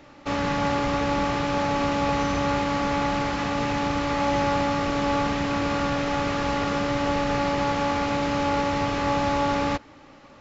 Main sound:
fan